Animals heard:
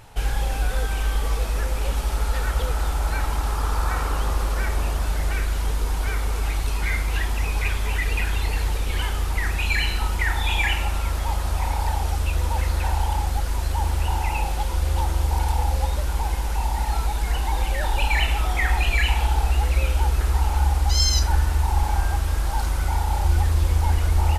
Common Bulbul, Gray-backed Camaroptera, White-browed Robin-Chat